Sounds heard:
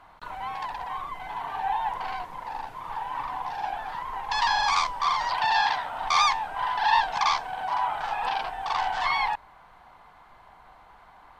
bird, wild animals, animal